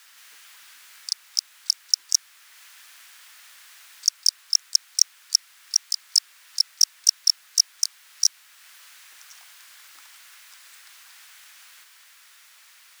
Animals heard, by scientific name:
Gryllodes sigillatus